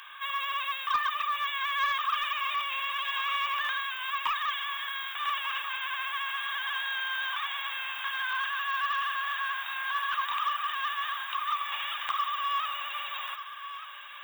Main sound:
mosquito